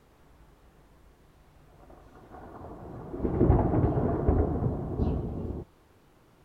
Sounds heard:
thunder, rain, water, thunderstorm